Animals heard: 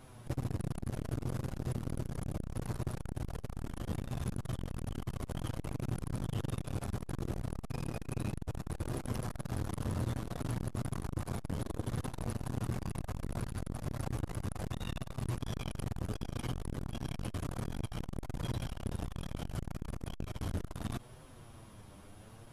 American Robin, Blue Jay